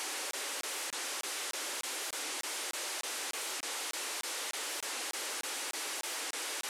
20061224.wind.canaveral
wind gusts hit a bed of Reed
south-spain, nature, reed, wind, winter